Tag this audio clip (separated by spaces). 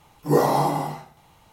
Foley sounds